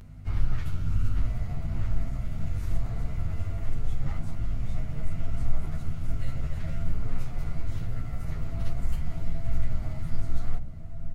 Train ambience
Train pulls up from a station and drives to the next station. On the background you hear people speak. When the train arrives at the next stop you hear a few announcements in Dutch and the train slowing down. Door opens and people walk in and out. People cough, talk loudly for a second and the train goes to the next stop.